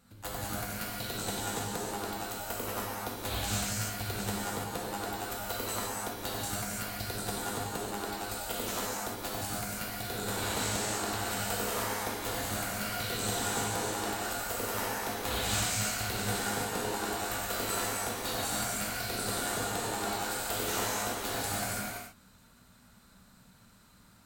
Some rapid processed percussion